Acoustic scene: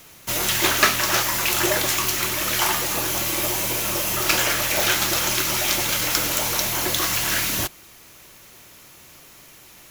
restroom